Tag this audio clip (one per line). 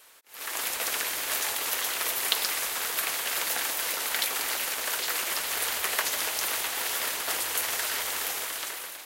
drops
outside
rain
water